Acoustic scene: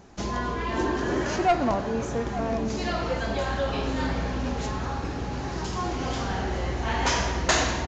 cafe